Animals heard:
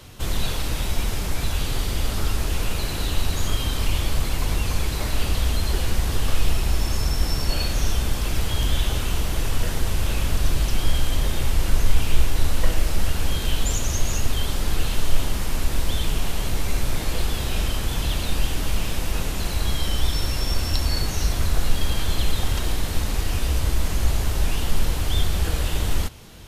Black-capped Chickadee, Black-throated Green Warbler, Blue Jay, Red-eyed Vireo, Tufted Titmouse, Winter Wren